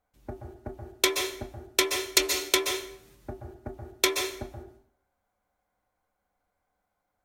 boxbeat80bpm
80bpm rythmicloop made from hitting a sodacan. No effects just pure sounds from the metalbox.
improvised, loop, drum-loop, percs, rhythm, beat